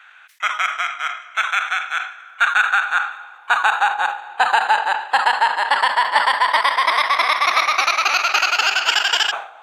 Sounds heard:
laughter, human voice